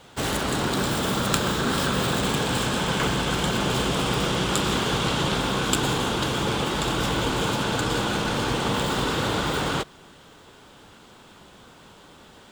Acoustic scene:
street